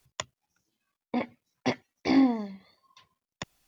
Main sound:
throat clearing